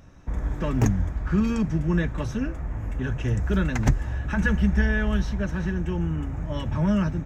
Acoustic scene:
car